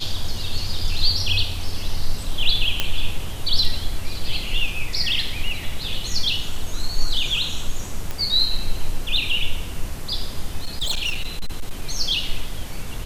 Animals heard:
Black-and-white Warbler, Chestnut-sided Warbler, Eastern Wood pewee, Ovenbird, Red-eyed Vireo, Rose-breasted Grosbeak